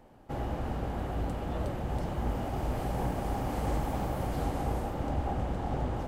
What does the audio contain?
Inside the Kehin-Tohoku Line Train bound for Omiya. The train passes through 2 or 3 stations. You can hear the train, doors, crowd, station sounds and announcements. Made with 2 microphones placed at 120 degree angle. HPF cuts off at about 20Hz.
kehin-tohoku, subway, ambience, background, train